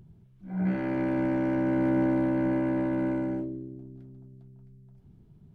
Cello - C2 - other
Part of the Good-sounds dataset of monophonic instrumental sounds.
instrument::cello
note::C
octave::2
midi note::24
good-sounds-id::261
dynamic_level::mf
Recorded for experimental purposes
C2, cello, multisample, single-note, neumann-U87, good-sounds